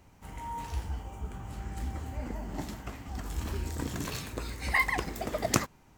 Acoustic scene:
park